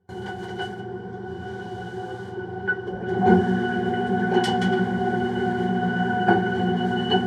doing dishes
This is a recording of a barista washing dishes at the Folsom St. Coffee Co. in Boulder, Colorado. The water sprayer is heard, along with dishes crashing together as they are prepared to go into the dishwasher.
coffee, dishes, dishwasher, shop, sink